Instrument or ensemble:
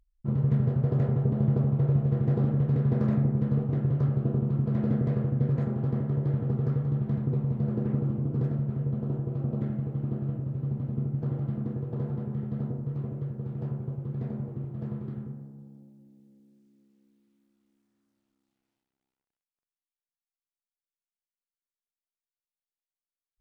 timpani